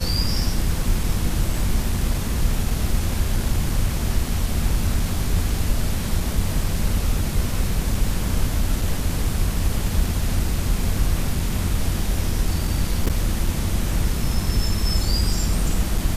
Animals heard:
Black-throated Green Warbler, Blackburnian Warbler